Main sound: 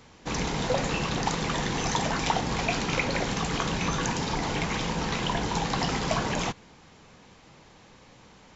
pump